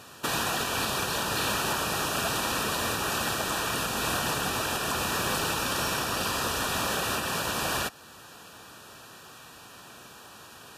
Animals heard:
Black-throated Green Warbler, Ovenbird